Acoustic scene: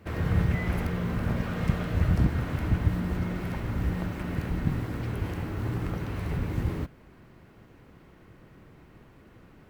residential area